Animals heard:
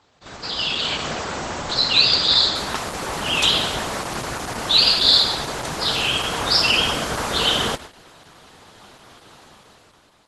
Eastern Phoebe, Red-eyed Vireo